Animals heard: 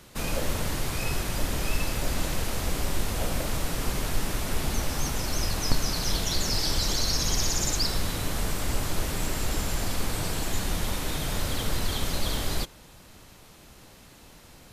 American Robin, Black-capped Chickadee, Nashville Warbler, Northern Parula, Ovenbird